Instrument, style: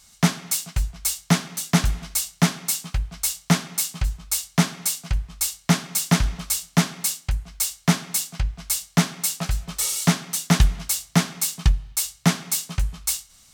drum kit, jazz